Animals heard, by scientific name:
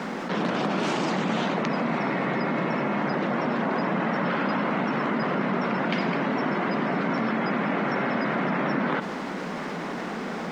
Ornebius kanetataki